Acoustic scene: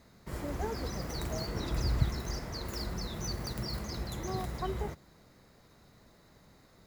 park